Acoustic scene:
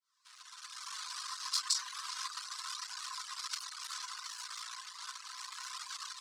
bus